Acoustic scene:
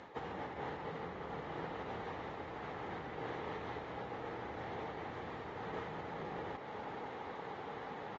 subway